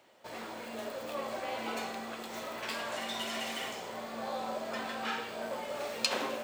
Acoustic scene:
restaurant